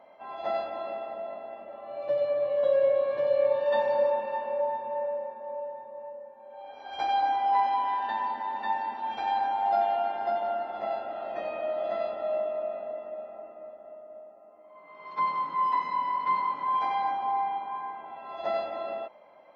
ghost dreamer
This is a little different from the original ghost piano. Here we have a plodding rendition of the opening bars of "Beautiful Dreamer" on a broken-down piano with the weird "preverb" applied, where you start to hear the reverb before the sound actually plays. This gives it a somewhat otherworldly effect.
FL Studio 12.
creepy, piano, haunted, spooky, ghost, reverb